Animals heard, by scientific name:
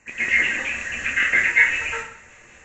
Boana bischoffi, Boana faber, Leptodactylus latrans, Sphaenorhynchus surdus